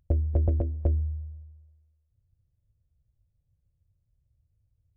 Tribal Drum 1
Tribal Bass Drum Alert
Asset, Percussive, Tropical, Virtual-instrument